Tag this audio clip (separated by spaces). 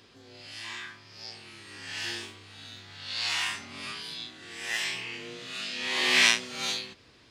experimentalaudio f13 metallic FND112 robot noise